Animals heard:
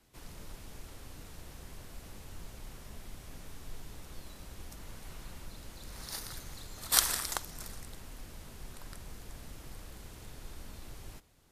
Ovenbird